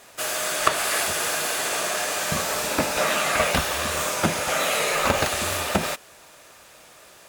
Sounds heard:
domestic sounds and home sounds